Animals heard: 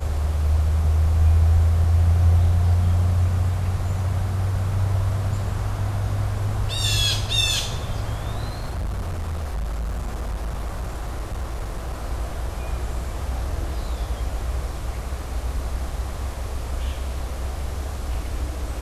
Blue Jay, Eastern Wood-Pewee